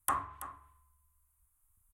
Junk Snare
Snare made of rusty metal scraps
metallic, junk, scrap, drum, snare, drums